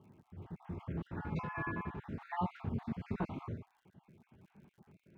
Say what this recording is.
INT-prististanice
Noise of trams in the city.
city, station